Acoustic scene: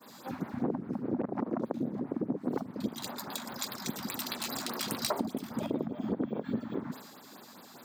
residential area